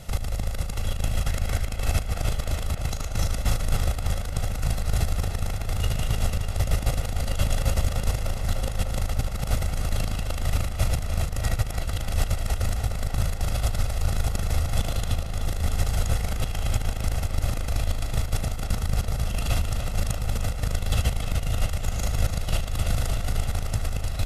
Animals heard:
Red-eyed Vireo, unidentified bird